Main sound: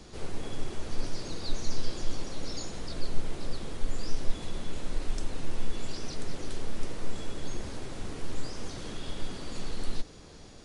bird chirp